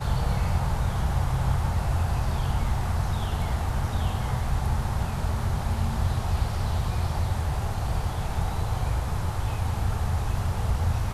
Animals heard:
Northern Cardinal